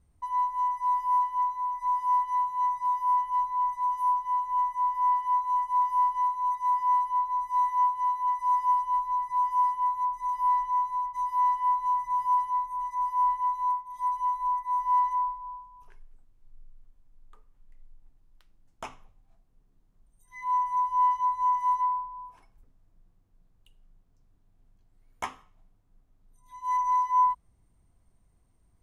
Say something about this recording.
wine glass high
A high note made on a wine glass
wine, liquid, glass, wine-glass